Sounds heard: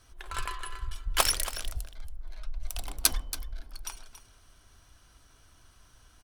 crushing